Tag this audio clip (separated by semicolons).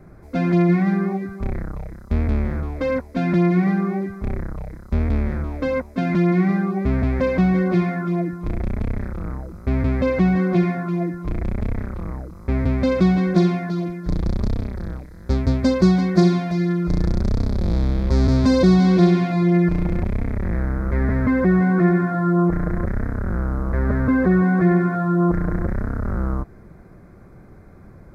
90-bpm; techno